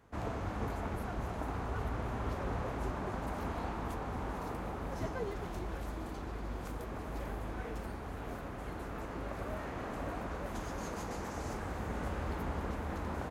Moscow, summer. Traffic on Prospect Mira, near subway entrance, pedestrians entering subway station. Mic facing subway entrance.
Nevaton MK47 and Sound Devices 744t.